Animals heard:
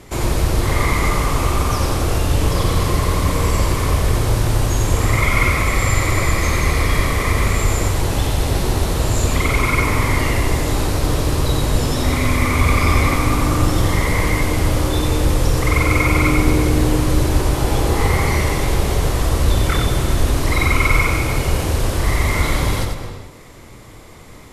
Cedar Waxwing